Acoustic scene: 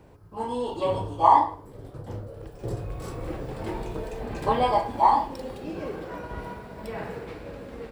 elevator